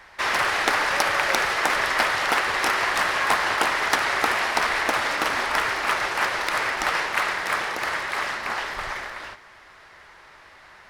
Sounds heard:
applause, human group actions